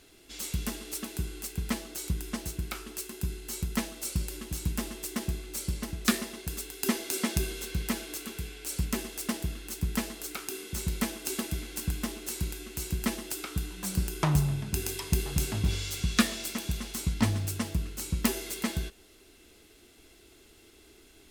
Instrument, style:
drum kit, jazz